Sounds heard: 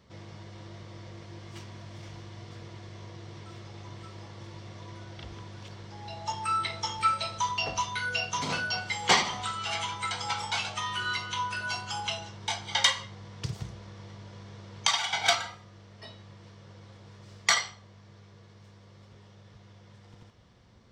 cutlery dishes, footsteps, microwave, phone ringing, wardrobe drawer open close